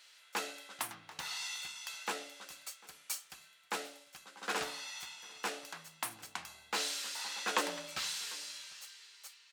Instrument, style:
drum kit, pop